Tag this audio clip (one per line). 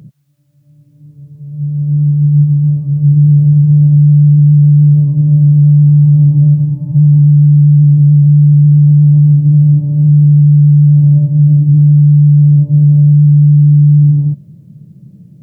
multisample
ambient
drone
atmosphere